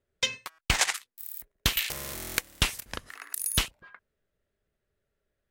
SnaredArtifacts 125bpm02 LoopCache AbstractPercussion
Abstract Percussion Loops made from field recorded found sounds
Abstract, Loops, Percussion